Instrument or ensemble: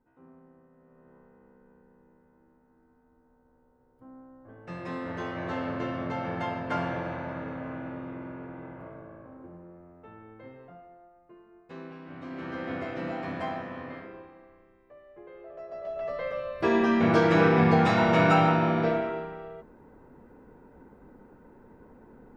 solo piano